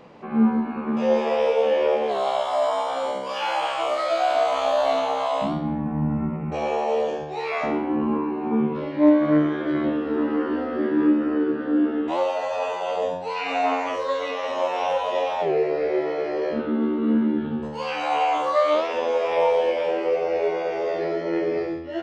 scream variable speed comb
comb, fx, processed, scream, singing, string